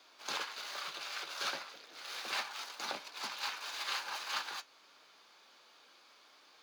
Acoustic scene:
kitchen